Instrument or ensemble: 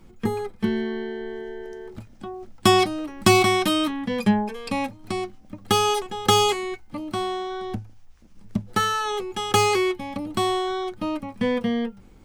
acoustic guitar